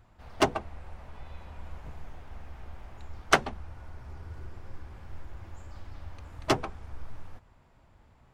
Car lock and unlock
locking and unlocking the door of a car
car, door, lock, locking, unlock, unlocking